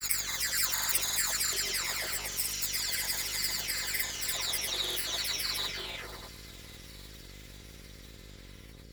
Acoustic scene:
restroom